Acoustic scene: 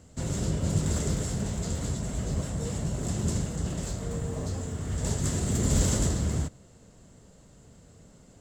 bus